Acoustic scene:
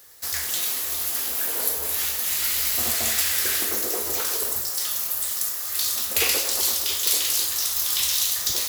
restroom